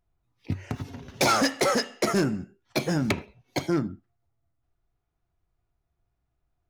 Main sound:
cough